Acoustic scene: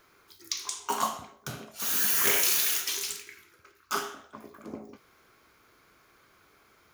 restroom